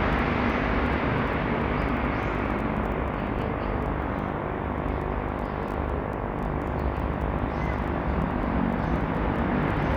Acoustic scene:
street